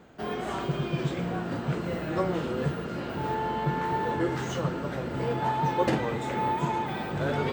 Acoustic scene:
cafe